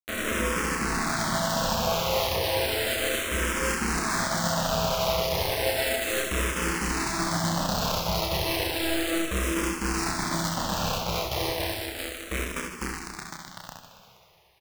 Content warning
Cinematic ambient recording. All footage made on cubase 10.5 DAW. For the recording I used samples and loops with 10.5 cubase, I used HALion Sonic SE. Regards, Bart.
ambience, ambient, anxious, atmo, atmos, atmosphere, background, background-sound, cinematic, dramatic, sinister, suspense